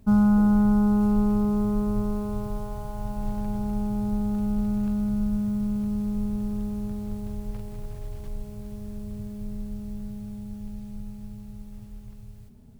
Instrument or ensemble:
grand piano